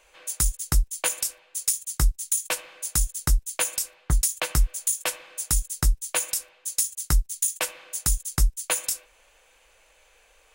Funky groove 1
This is a 32 bar long hiphop beat with traces of funk and reggae influences in it. The loop has 5 different parts or patterns so to say. The last bar in it contains the samples one by one.
funk, beat, hihat, kick, backbeat, swinging